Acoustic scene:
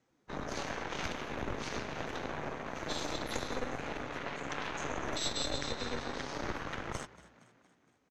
subway station